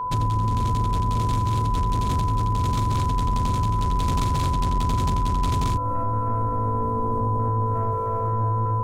sunvox ambient record